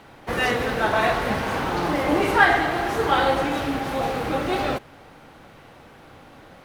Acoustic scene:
subway station